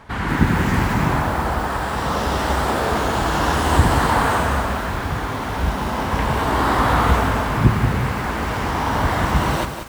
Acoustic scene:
street